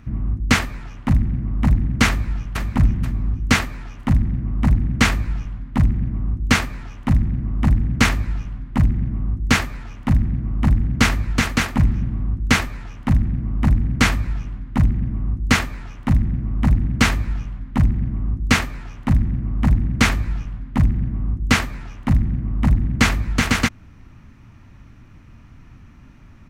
Area 51 Alien Drum Loop Bpm 80 - Nova Sound
51, 80, Alien, Area, Bpm, Dance, Drum, EDM, FX, House, Kick, Loop, Nova, NovaSound, Propellerheads, Sound, Space